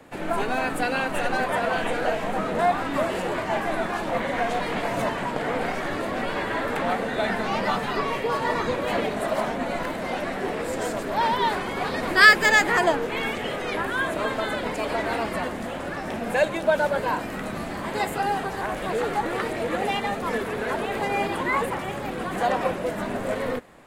India outdoor crowd
India, Kolhapur, crowd near the Mahalakshmi Temple
Schoeps ORTF